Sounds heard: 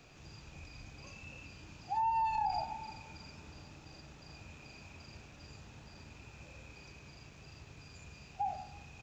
bird, wild animals, animal